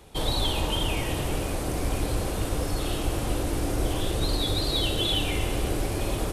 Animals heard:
Red-eyed Vireo, Veery